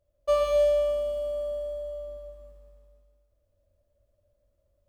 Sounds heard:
acoustic guitar, guitar, plucked string instrument, musical instrument, music